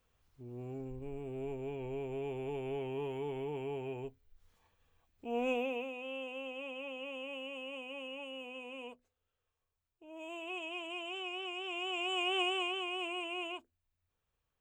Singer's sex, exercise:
male, long tones